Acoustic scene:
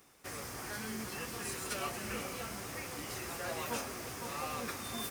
subway